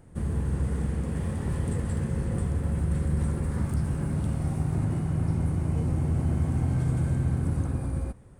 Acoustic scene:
bus